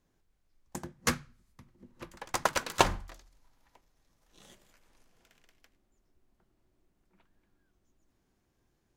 frozen window opening
Opening a frozen roof window covered with ice. After opening there is possible to hear noise from outside (birds and hum) and also some noises caused by holding a recorder. Recorded with Sony PCM-D50, built in mics.
ice, rattle, roof-window